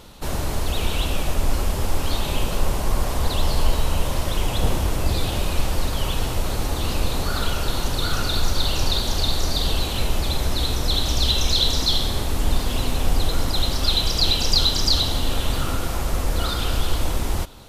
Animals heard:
American Crow, Ovenbird, Red-eyed Vireo